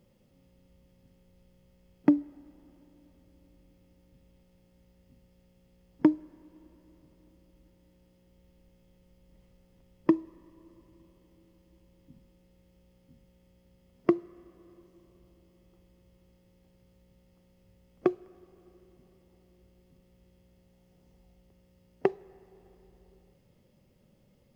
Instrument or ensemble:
electric guitar